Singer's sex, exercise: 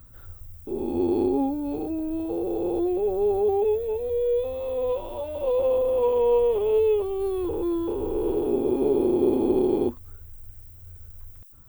female, scales